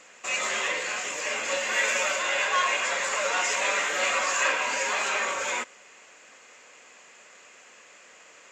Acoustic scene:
crowded indoor